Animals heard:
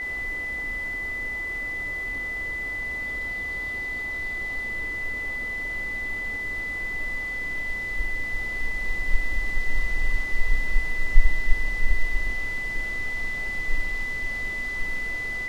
Ovenbird